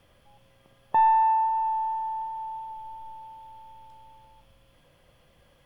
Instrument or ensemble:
electric guitar